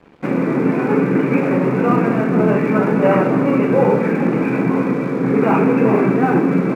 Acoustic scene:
subway station